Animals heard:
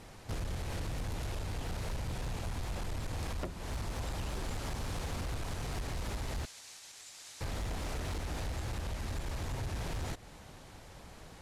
Black-capped Chickadee